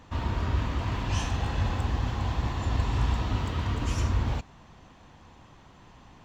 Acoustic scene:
park